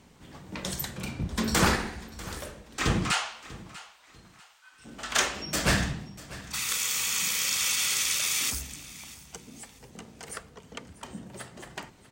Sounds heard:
door open close, footsteps, running water